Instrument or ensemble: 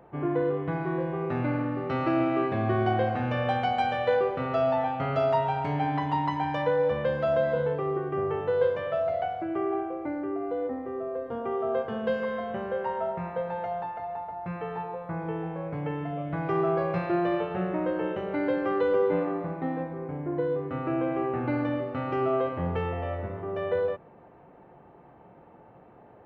solo piano